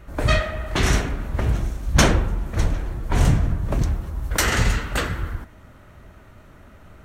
Walk on metal floor, iron, tin - Pasos en metal, hierro, chapa
footsteps iron metal tin pasos hierro chapa
hierro, footsteps, metal, chapa, iron, tin, pasos